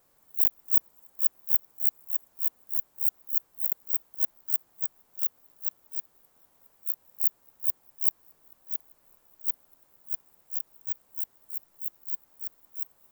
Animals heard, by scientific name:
Metrioptera saussuriana